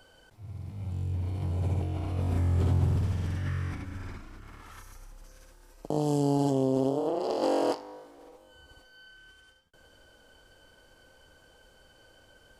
Simulated ambient alien sound created by processing field recordings in various software.